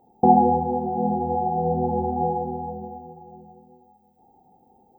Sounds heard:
organ, keyboard (musical), musical instrument, music